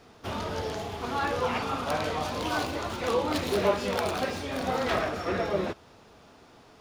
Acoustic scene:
crowded indoor